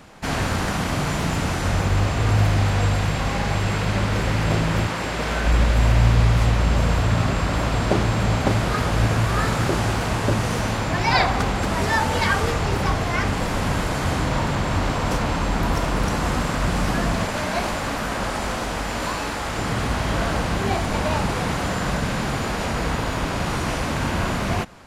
side street Palestine quietish traffic ahaze, nearby construction, and children kids collecting and playing in coal Gaza 2016
traffic, kids, arabic, children, haze, side, Palestine, street, quiet, playing